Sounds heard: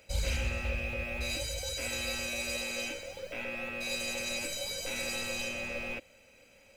alarm